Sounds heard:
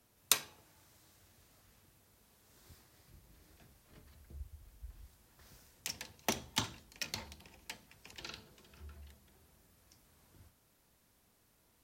light switch, wardrobe drawer open close